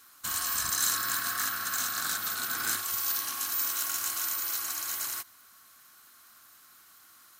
Recorded with a Tascam DR-05. Just an angle grinder spinning.
Field-Recording, Noisy, Power-Tools